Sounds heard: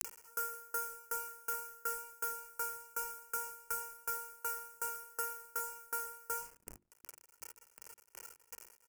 wind instrument and woodwind instrument, musical instrument, music